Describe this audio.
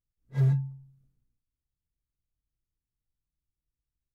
Bottle end blow whistle 1
Short blow into emty wine bottle